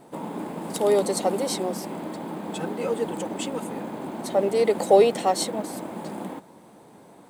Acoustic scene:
car